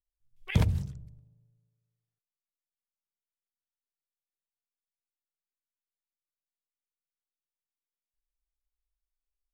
41 hn catexplodes
Cat exploding. Made with cardboard box, bottle with liquid and fake cat sounds.
cat, cartoon, explosion